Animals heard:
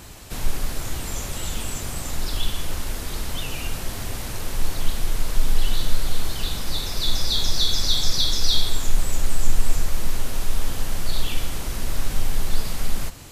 Blackburnian Warbler, Ovenbird, Red-eyed Vireo